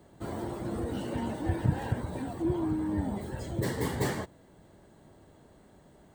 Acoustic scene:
residential area